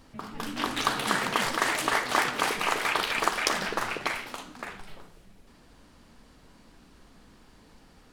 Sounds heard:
applause, human group actions